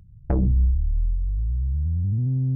basscapes Animalog
a small collection of short basscapes, loopable bass-drones, sub oneshots, deep atmospheres.. suitable in audio/visual compositions in search of deepness
ambience, ambient, analog, atmosphere, bass, boom, creepy, dark, deep, drone, electro, experiment, film, horror, low, pad, rumble, score, soob, sub, suspence